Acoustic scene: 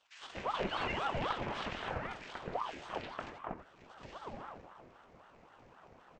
elevator